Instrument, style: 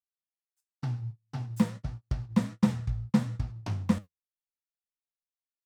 drum kit, rock